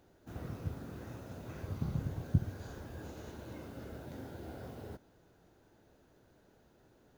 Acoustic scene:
residential area